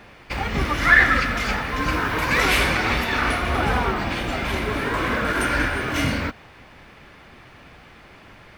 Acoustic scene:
park